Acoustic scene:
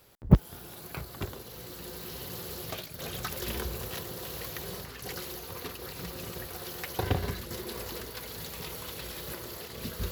kitchen